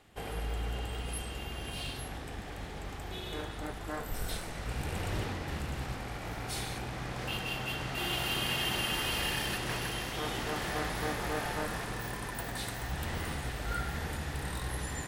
TRAFIC-sound-sterio